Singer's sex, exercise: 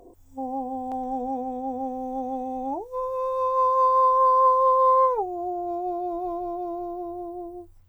male, long tones